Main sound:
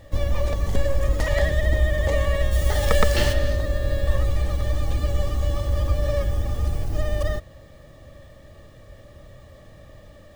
mosquito